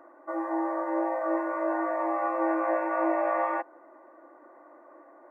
Clang Cinematic Reversed With Deep Kick
A transitional or climactic cinematic sound.
cinematic, climactic, trailer, transition